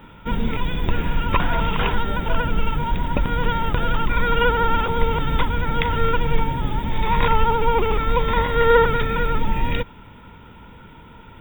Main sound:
mosquito